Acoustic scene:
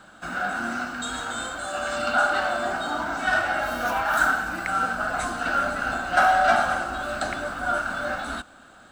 cafe